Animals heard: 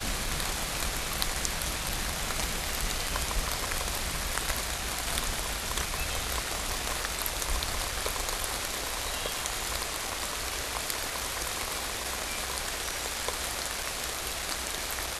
Wood Thrush